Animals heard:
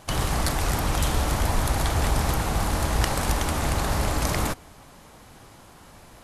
Red-eyed Vireo